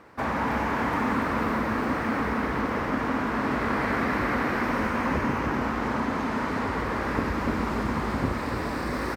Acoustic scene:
street